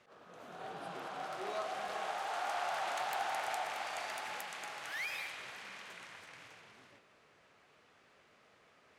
181106 crowd cheer applaud hall
Crowd Cheer Applaud with laugh in a very big hall
Applaud, Cheer, Crowd